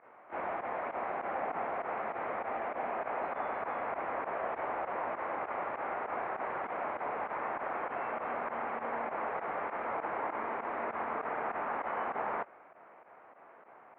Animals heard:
Blackburnian Warbler, Hermit Thrush